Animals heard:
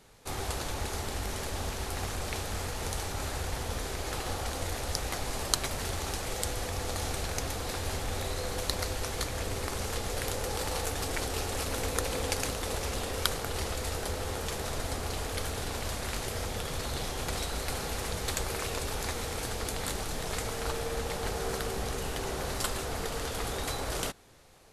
Eastern Wood-Pewee, unidentified bird